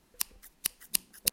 essen mysounds sarah
scissor cutting the air
germany, mysound, object, Essen